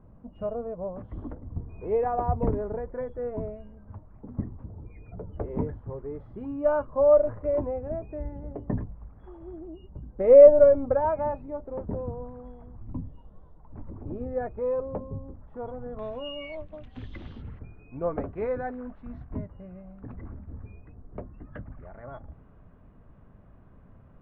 Recording made while rowing in a Little boat with family and friends. M-Audio Microtrack with it's own mic.